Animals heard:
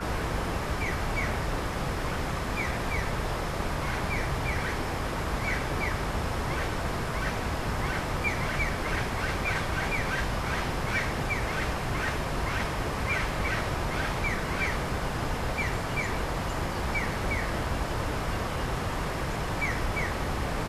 Black-chested Jay